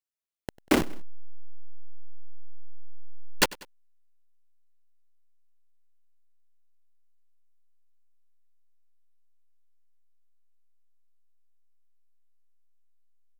Milk jug, pick up, put down, screw cap, unscrew cap
Picking up and putting down a gallon of milk, then screwing and unscrewing the top
down, top